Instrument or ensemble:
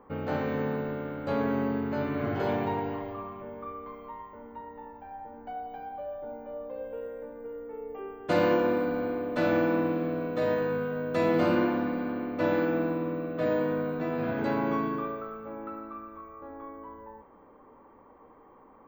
solo piano